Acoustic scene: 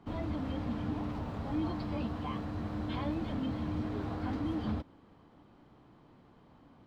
bus